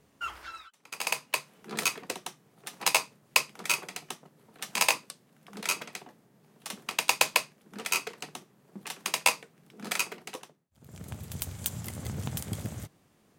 mgreel - found sounds seagulls wooden chair water and fire ice tray chipping ice mgreel
A collection of found sounds spliced and ready for the Morphagene module.
1. Seagulls
2. Squeaky Rocking Chair
3.. Putting out a fire with water
4. Twisting a plastic tray full of frozen ice
5. Chipping an Ice block with a mallet and icepick